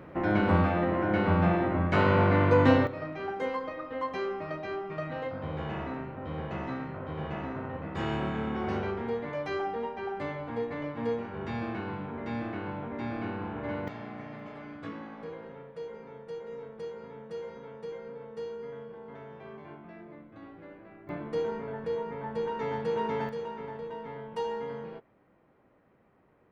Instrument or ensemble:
solo piano